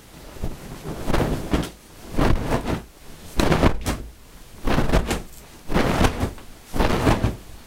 Fluffing A Blanket
Here you go, some free stuff to spice up your vids.
I did a couple of fluffs tbh
MIC: Samsung C01U pro.
pillow, blanket, fluffing, fabric, shake, bed, fluff